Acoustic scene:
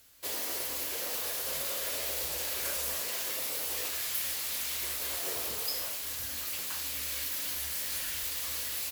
restroom